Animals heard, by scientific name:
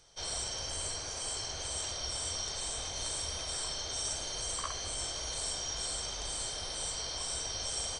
Phyllomedusa distincta